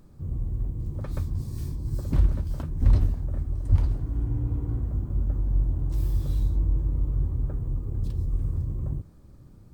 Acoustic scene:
car